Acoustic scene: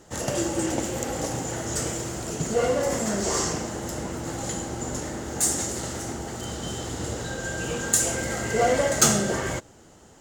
subway station